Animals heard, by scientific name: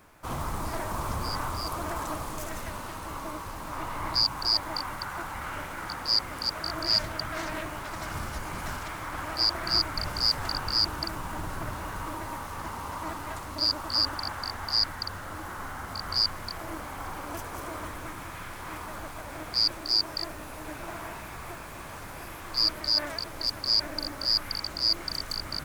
Eumodicogryllus bordigalensis